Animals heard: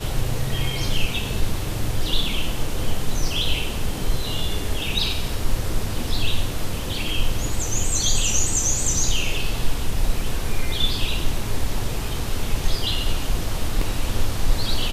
Black-and-white Warbler, Red-eyed Vireo, Wood Thrush